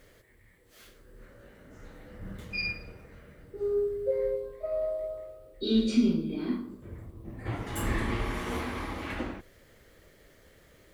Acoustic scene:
elevator